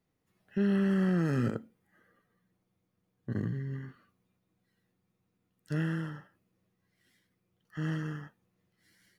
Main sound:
sigh